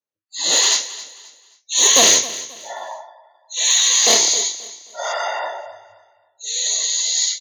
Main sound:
sniff